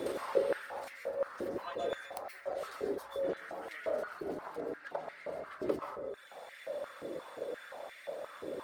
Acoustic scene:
bus